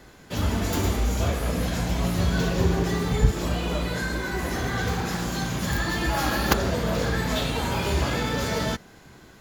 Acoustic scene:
cafe